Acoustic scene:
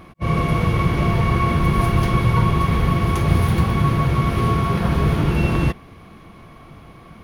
subway